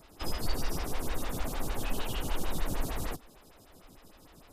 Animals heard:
Black-throated Green Warbler, Red-eyed Vireo